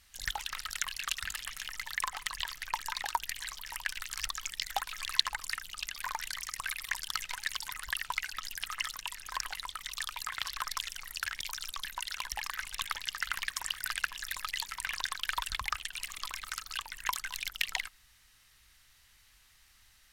saddle mountain stream
A small stream flowing down some rocks making a pleasant sound.Recorded with Zoom H4 on-board mics.
field-recording, flow, geotagged, liquid, nature, stream, trickle, water